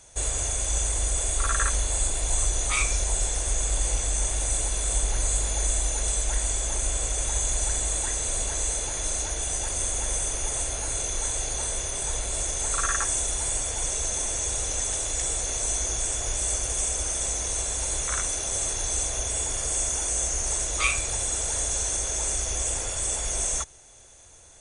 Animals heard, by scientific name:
Boana albomarginata, Leptodactylus notoaktites, Phyllomedusa distincta